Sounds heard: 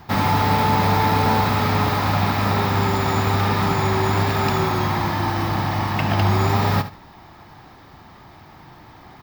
domestic sounds and home sounds